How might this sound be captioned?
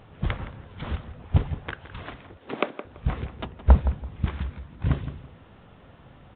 FOLEY Footsteps Carpet 001
I recorded myself walking around the outer waiting area at my office. There are some very nice floorboard squeaks in here. Unfortunately, the environment isn't as quiet as I'd like; you can discern some traffic noise coming from outside the office building.
Recorded with: Sanken CS-1e, Fostex FR2Le
floorboard, footstep, squeak, creak, Carpet, shoes, rug, steps, walking, boots, foley